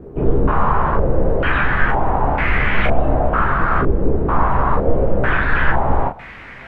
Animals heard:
Red-eyed Vireo